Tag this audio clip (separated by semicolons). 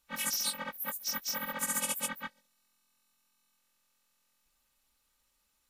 retro; signal; old; processing; data